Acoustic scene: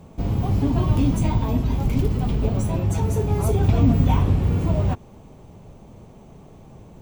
bus